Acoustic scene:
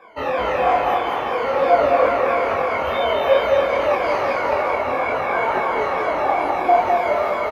subway station